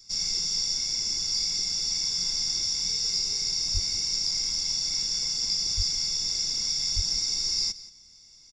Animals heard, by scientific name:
Dendropsophus cruzi